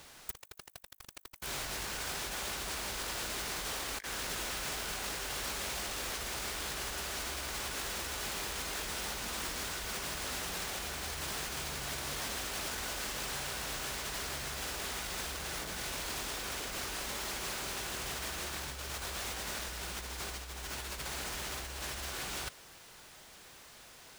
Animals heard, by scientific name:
Bicolorana bicolor